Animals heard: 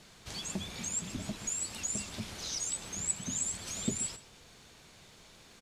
Red-cheeked Cordonbleu